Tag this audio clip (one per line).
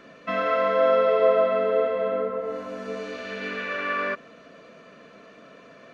test
synth
sound
vst
loop